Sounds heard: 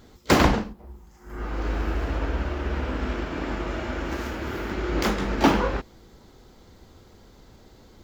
window open close